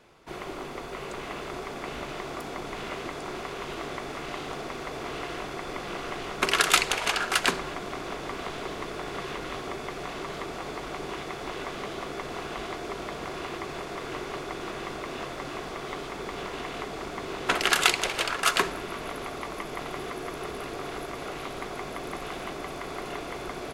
20100320.slide.projector
the fan and mechanical noises made by a slide projector, set to change slides at 10s intervals. Recorded at Centro Andaluz de Arte Contemporaneo, Seville (Spain). Olympus LS10 internal mics
photography, slide, field-recording, machine, mechanical, projector, monotony, automatism, art, boring